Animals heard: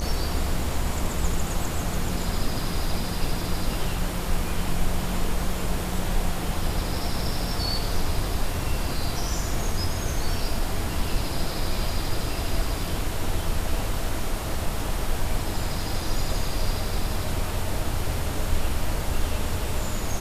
Black-throated Blue Warbler, Black-throated Green Warbler, Brown Creeper, Chipping Sparrow, Dark-eyed Junco